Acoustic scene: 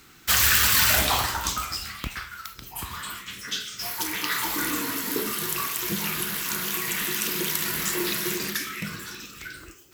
restroom